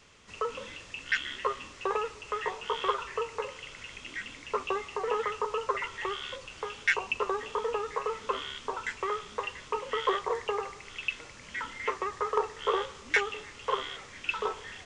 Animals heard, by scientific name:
Boana bischoffi, Boana faber, Leptodactylus latrans, Scinax perereca, Sphaenorhynchus surdus